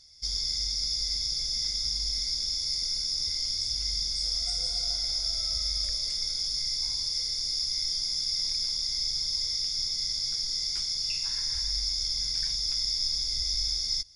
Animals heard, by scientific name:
Boana albopunctata